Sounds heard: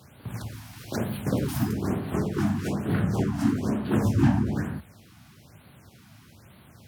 walk and footsteps